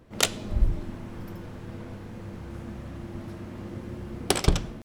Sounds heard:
slam, door, domestic sounds and home sounds